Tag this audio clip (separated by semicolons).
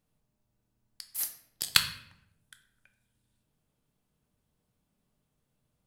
can; opening; soda